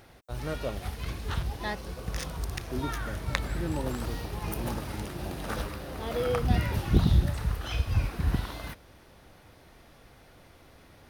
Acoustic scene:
park